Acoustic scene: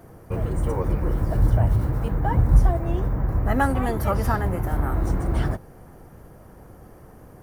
car